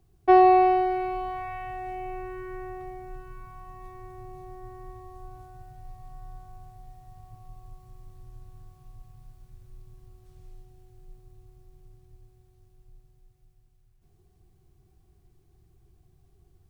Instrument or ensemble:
grand piano